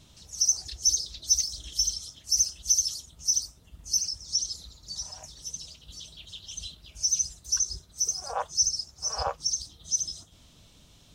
I recorded the birds in my garden using xiaomi redmi note 4 smartphone and an edutige ETM-001 microphone
nature, ambiance, spring, forest, garden, ambience, birds, ambient, field-recording